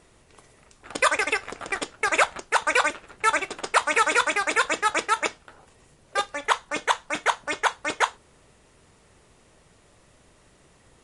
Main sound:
hiccup